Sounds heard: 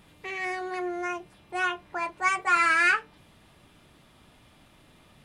speech, human voice